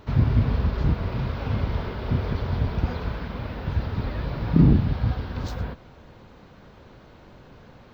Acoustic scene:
street